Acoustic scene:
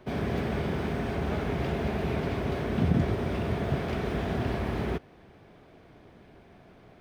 street